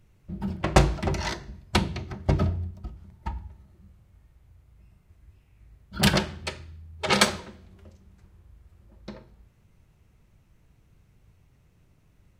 window with heavy metal frame latch open close creak squeak various
close, creak, frame, heavy, latch, metal, open, squeak, window